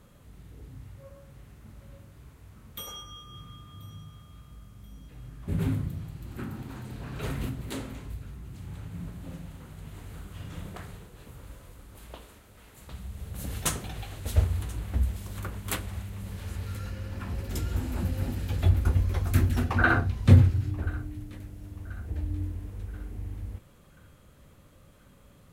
minsk hotel liftzurestaurant
I am taking the lift from the 6th floor to the 2end floor, where the restaurant takes place. heading for breakfast.